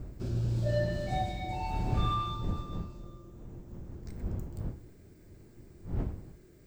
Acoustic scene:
elevator